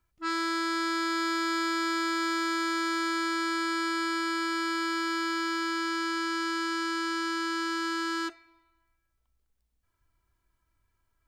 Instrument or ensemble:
accordion